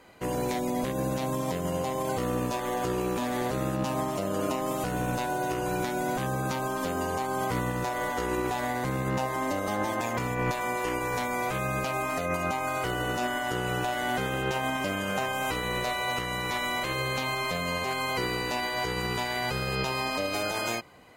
fete foraine 2
Second version of my broken merry go round loop. It's a long (20 sec) out-of-tune (yes) loop (it's already cutted) made with only synths (ymVST, skyscraper, etc.). I've composed it as a small part for a little techno live concert, it can be used for something else !
180bpm, 64bit, broken, loop, out-of-tune, stupid, synth